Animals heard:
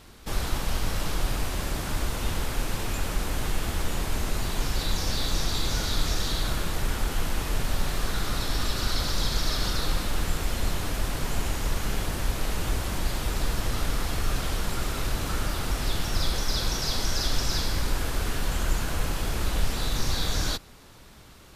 American Crow, Ovenbird